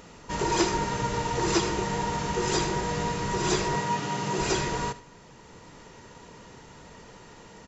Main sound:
slide rail